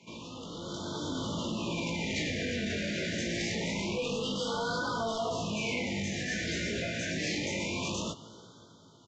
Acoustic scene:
cafe